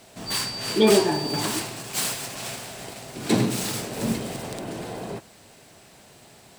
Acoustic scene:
elevator